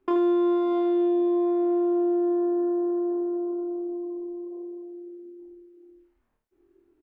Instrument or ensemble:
harpsichord